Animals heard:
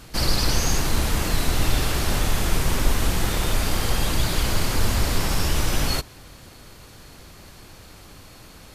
Black-throated Blue Warbler, Black-throated Green Warbler, Pine Warbler